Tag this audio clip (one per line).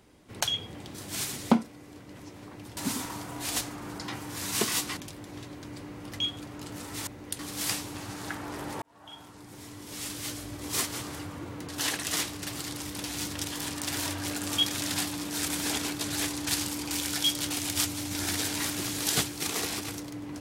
field-recording
pack
bags
scanner
beep
checkout